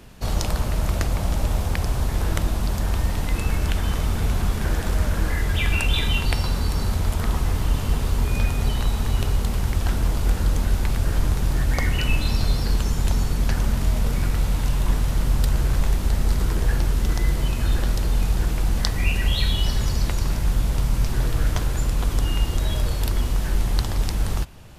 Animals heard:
Hermit Thrush, Red-winged Blackbird, Swainson's Thrush